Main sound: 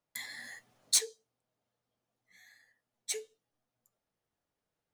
sneeze